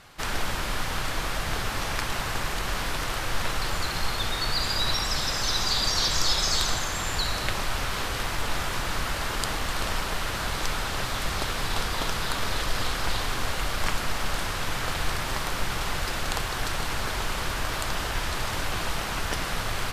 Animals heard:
Ovenbird, Winter Wren